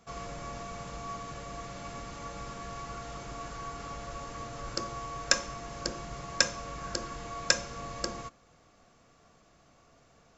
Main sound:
valve